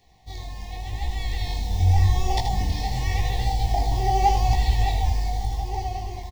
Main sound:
mosquito